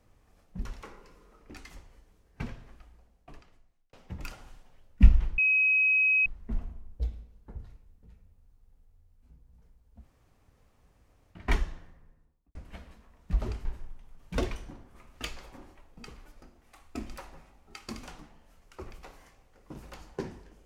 opening and closing a loft door
opening a big loft door from the ceiling and unfold the wooden ladder. climbing slowly upstairs and downstairs, folding the ladder again and closing the squeaky door. a second version of climbing upstairs width man shoes is included at the end